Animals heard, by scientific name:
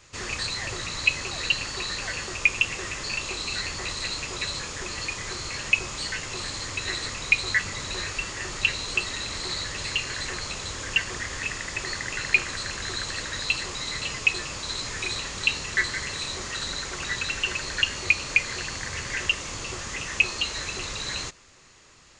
Boana bischoffi, Boana leptolineata, Elachistocleis bicolor, Physalaemus cuvieri, Sphaenorhynchus surdus